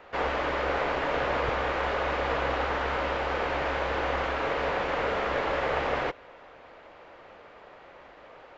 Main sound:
fan